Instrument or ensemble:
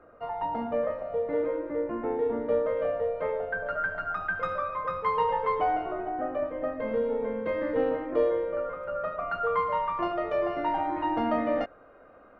solo piano